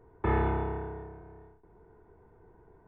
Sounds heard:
piano, keyboard (musical), musical instrument, music